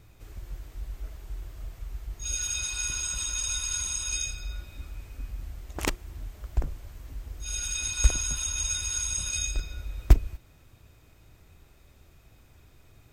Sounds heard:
bell ringing, footsteps